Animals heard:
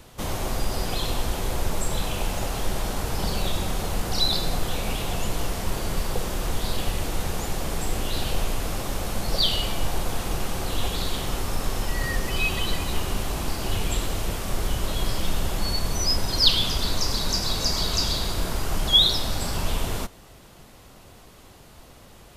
Black-throated Green Warbler, Blue-headed Vireo, Hermit Thrush, Ovenbird, Red-eyed Vireo